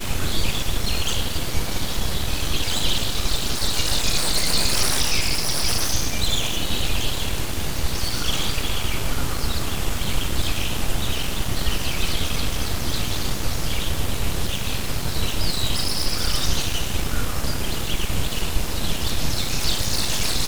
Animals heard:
American Crow, American Robin, Black-throated Blue Warbler, Black-throated Green Warbler, Chestnut-sided Warbler, Hermit Thrush, Ovenbird